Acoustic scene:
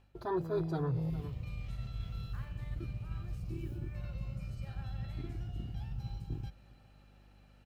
car